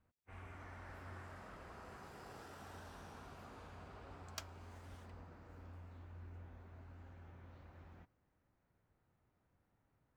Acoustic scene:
street